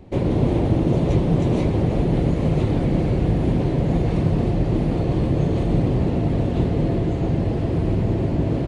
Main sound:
train